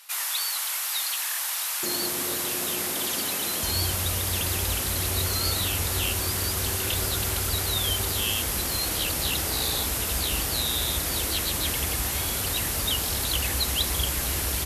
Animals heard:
Erckel's Francolin, Eurasian Skylark